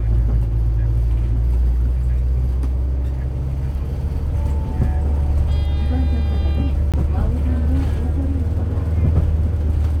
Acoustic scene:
bus